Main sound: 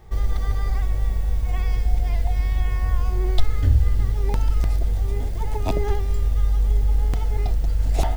mosquito